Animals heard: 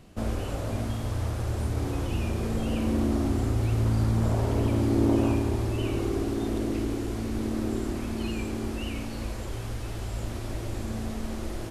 American Robin